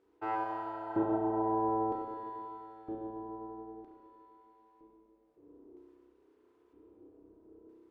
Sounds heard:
acoustic guitar, guitar, plucked string instrument, musical instrument, music